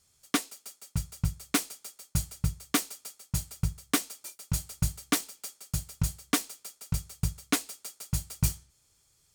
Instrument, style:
drum kit, rock